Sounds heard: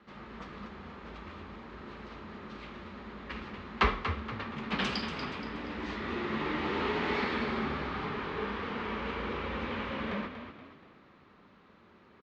door open close, footsteps